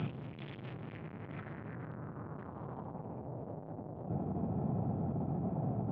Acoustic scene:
car